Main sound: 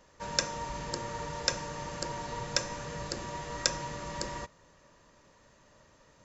valve